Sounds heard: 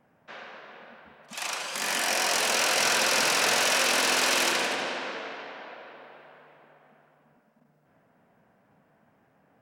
mechanisms